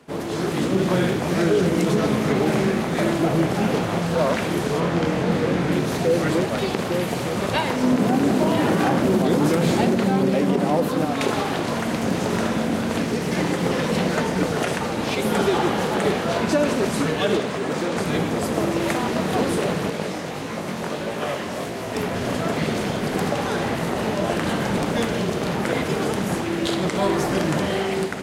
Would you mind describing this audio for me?
Evening at Stephansplatz in the city of Vienna, Austria. Open air ambience, people chatting in several languages, footsteps, distant church bells, some notes from a saxophonist improvising in the distance, girls laughing. XY recording with Tascam DAT 1998, Vienna, Austria